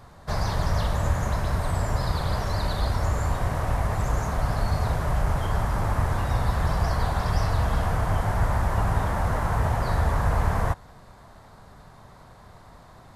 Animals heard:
Common Yellowthroat, Ovenbird